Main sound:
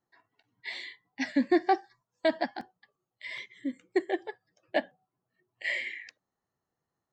laughter